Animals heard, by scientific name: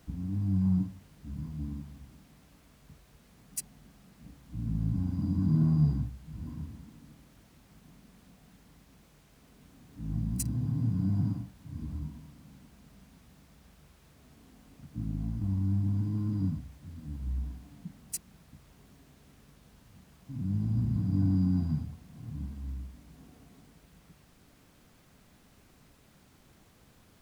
Leptophyes albovittata